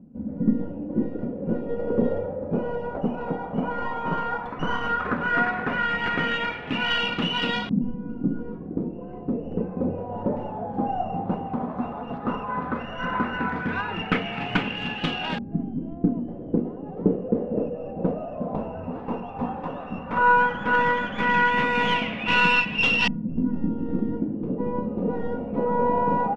Protests in Chile 2019 protesters throw stones at liner water truck
Protests in Chile 2019. The police arrive and the protesters calm down, then face each other slightly. protesters throw stones at liner water truck
de, manifestaciones, plaza